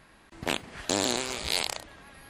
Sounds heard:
fart